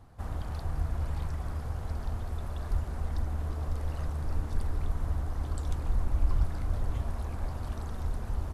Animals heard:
Common Grackle